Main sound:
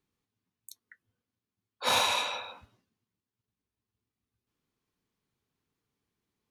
sigh